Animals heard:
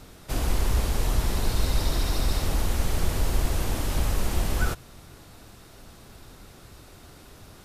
American Crow, Pine Warbler